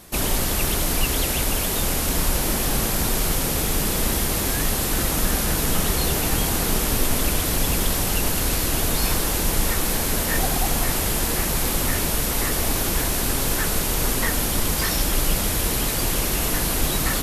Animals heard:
Erckel's Francolin, Hawaii Amakihi, House Finch